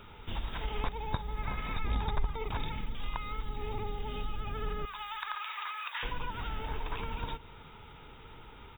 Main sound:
mosquito